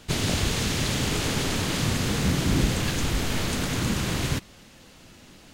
July Thundershower
6-minute clip of a thunderstorm with sweeping rainfall in the grass and trees of my back yard in northern Colorado. Sounds of annoyed crows and grackles can be heard periodically in the distance, and the ambient sound of water through the gutters and downspouts is also prevalent.
Recorded with a Tascam DR-60D and two Behringer XM1800S dynamic mics. Post processed with amplification and mid eq boost in Audacity.
field-recording, nature, rain, storm, thunder, thunderstorm, weather, wind